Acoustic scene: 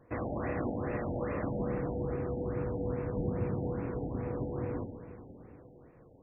elevator